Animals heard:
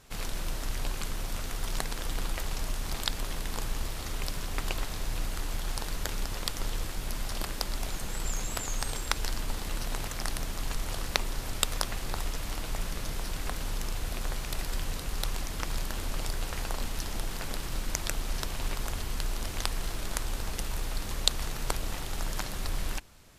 Black-and-white Warbler